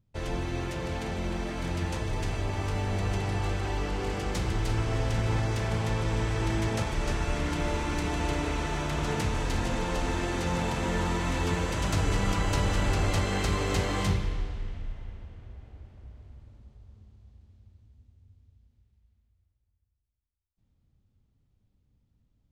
Cinematic Music-04
Fantasy, Music, Suspense, Action, Trailer, Drama, Cinematic, Orchestra, Cello, Movie, Score, Instruments, Free, Violin